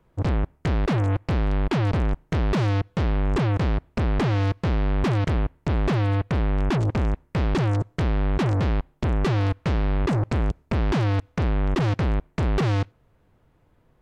A distorted kick bass drum loop made with M-Audio Venom and analog subtractive synthesis. Only distortion used as effect in the synthesizer.
Recorded with Sony Sound Forge 10.